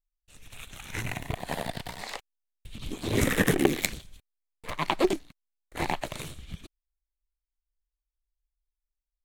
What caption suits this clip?
Balloon-stretches-vocal
The stretching and bending rubber has an oddly vocal quality to it, I think, but could be used in lots of ways. With the high-res, it stretches and pitch shifts well. Recorded with a Rode NT-3 microphone.
vocal, monster, balloon, rubber, plastic, stretching